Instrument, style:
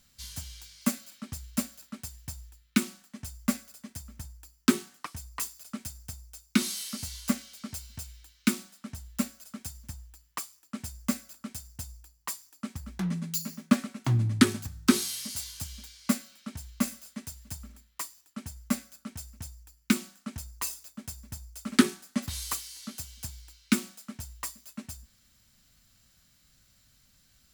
drum kit, middleeastern